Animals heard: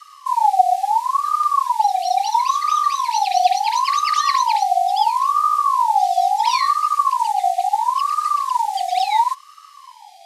Hawaii Amakihi, House Finch